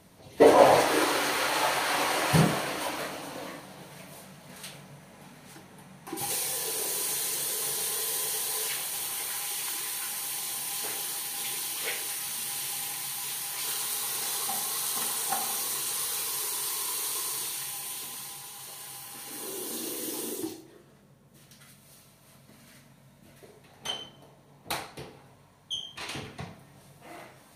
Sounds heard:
door open close, running water, toilet flushing